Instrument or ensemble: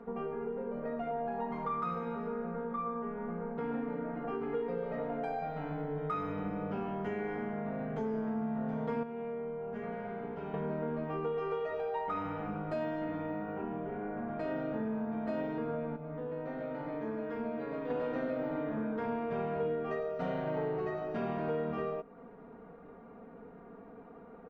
solo piano